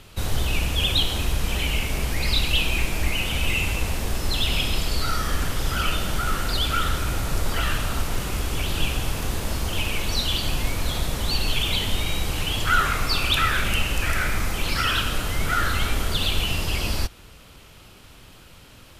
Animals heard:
American Crow, Black-throated Blue Warbler, Black-throated Green Warbler, Eastern Wood pewee, Red-eyed Vireo, Rose-breasted Grosbeak, Tufted Titmouse